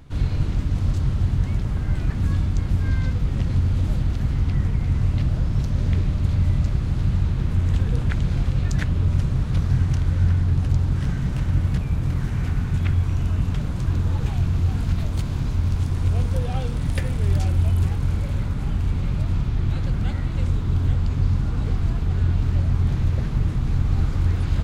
wayside at harbor
brisk wayside in Hamburg at the Elbe. Kids playing soccer
Wegesrand in Hamburg, Övelgönne, fußballspielende Kinder
harbor, soundscape, voice